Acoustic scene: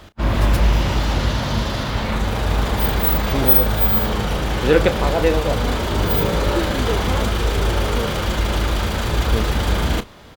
street